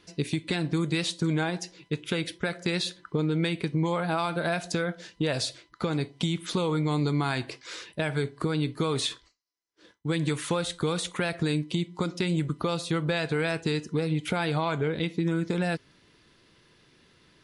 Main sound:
speech